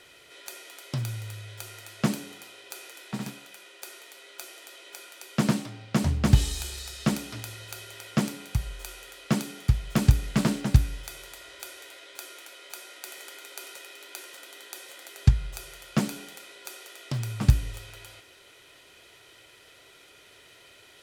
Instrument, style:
drum kit, jazz